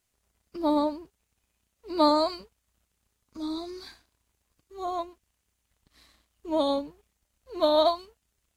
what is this
crying "mom"
mom, female, hurt, acting, upset, tears, worried, whisper, voice, emotional, scared, sad, crying